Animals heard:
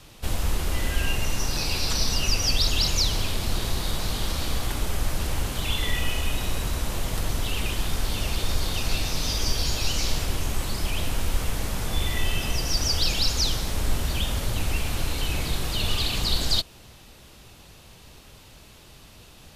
Chestnut-sided Warbler, Eastern Wood pewee, Ovenbird, Red-eyed Vireo, Wood Thrush